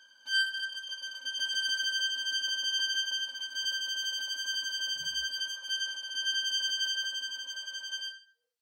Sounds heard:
bowed string instrument, musical instrument, music